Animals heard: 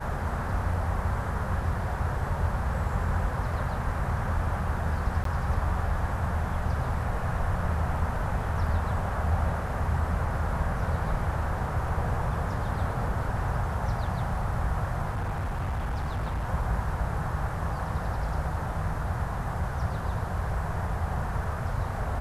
American Goldfinch